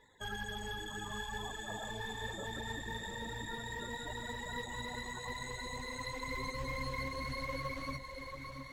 Pitch Paradox up
This is an example of the 'pitch paradox' listen to the rising pitch, and it seems to keep rising forever, which is impossible, hence the paradox :)
pitch, rising, shepard-scale